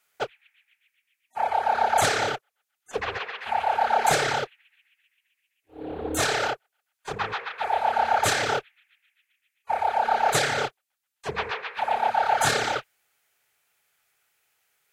Pew loop (115bpm)
Loop made by chopping up prepared piano samples, pitching those and putting a granular delay on top of that.
airy, industrial, resonator, rhythmic, techno